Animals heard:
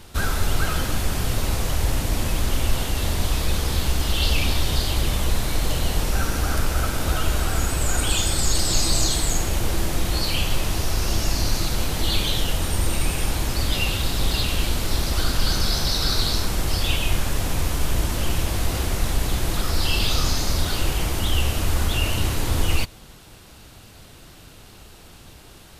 American Crow, Black-and-white Warbler, Chestnut-sided Warbler, Eastern Wood pewee, Golden-crowned Kinglet, Mourning Warbler, Ovenbird, Red-eyed Vireo, Scarlet Tanager